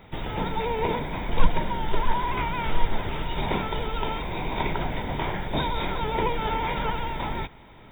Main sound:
mosquito